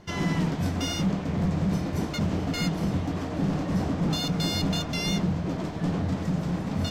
people shout in the streets of Buenos Aires